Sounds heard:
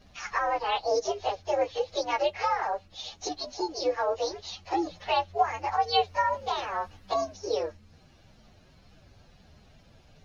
telephone, alarm